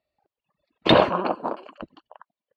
A (in my opinion) fantastic fleshy stabbing sound I made with a screwdriver jammed into mud, noises that came from my mouth, and a macheté scraped against another metal object.
gore, knife, screwdriver, stab